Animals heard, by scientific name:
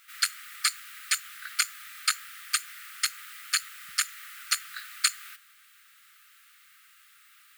Eupholidoptera smyrnensis